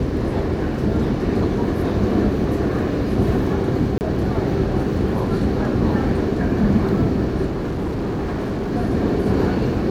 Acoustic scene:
subway